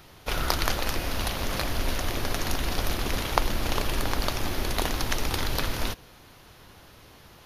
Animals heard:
American Crow